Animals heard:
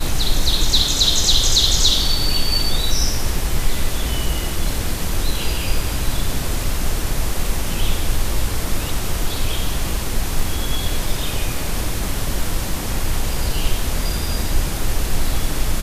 Black-throated Green Warbler, Hermit Thrush, Ovenbird, Red-eyed Vireo